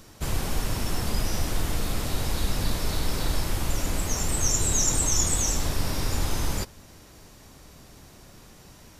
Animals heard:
Black-and-white Warbler, Black-capped Chickadee, Black-throated Green Warbler, Ovenbird